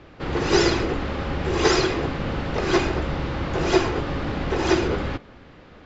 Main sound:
slide rail